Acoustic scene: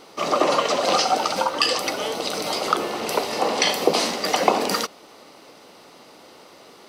restaurant